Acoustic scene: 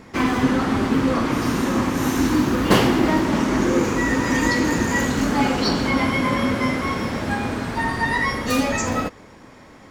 subway station